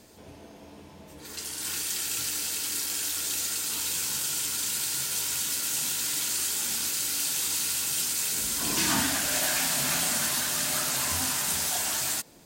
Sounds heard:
running water, toilet flushing